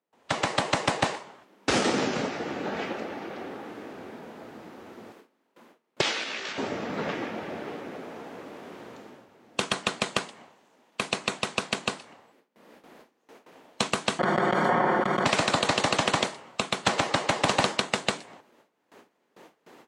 Real explosions Real gunshots
On board rode stereo mic of a camera, recording explosive ambush followed by ak47 shots and mortar bombs.
Real recording salvaged from a hidden camera on location of the ambush.
Recorded using Rode stereo mic.
ak47, army, artillery, bomb, boom, bullet, Explosion, fight, firing, grenade, gunfire, gunshots, kill, launch, launcher, live-fire, machine-gun, military, militia, missile, mortar, projectile, real, rocket, shoot, shooting, war, weapon